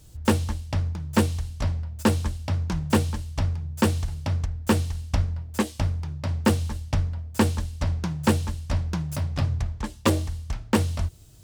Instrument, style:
drum kit, rock